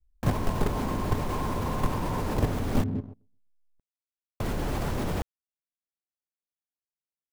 robot-scream
Scary, jumpscare